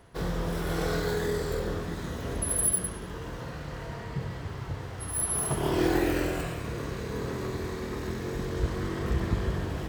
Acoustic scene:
street